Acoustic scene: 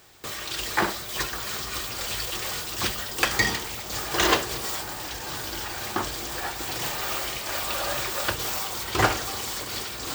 kitchen